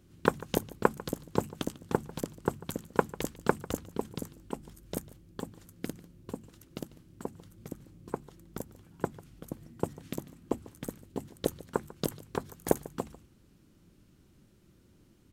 Nome da fonte sonora: andando de bota .
Efeito sonoro gravado nos estúdios de áudio da Universidade Anhembi Morumbi para a disciplina "Captação e Edição de áudio" do cruso de Rádio, Televisão e internet pelos estudantes:Cecília Costa Danielle Badeca Geovana Roman Tarcisio Clementino Victor Augusto.
Trabalho orientado pelo Prof. Felipe Merker Castellani.
bota, rtv, passos